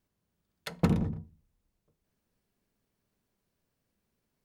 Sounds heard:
slam, door, domestic sounds and home sounds